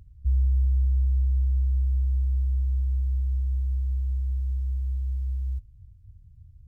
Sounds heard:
piano, keyboard (musical), musical instrument, music